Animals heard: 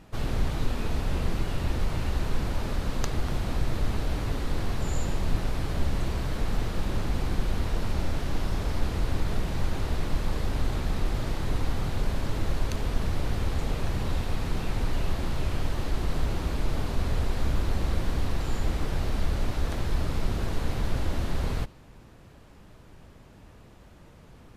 Black-throated Green Warbler, Brown Creeper, Scarlet Tanager